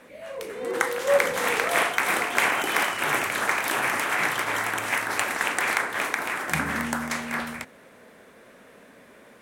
small crowd applause 01
About 50 people clapping and applauding in a small venue.